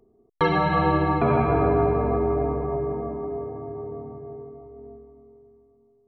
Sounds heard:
bell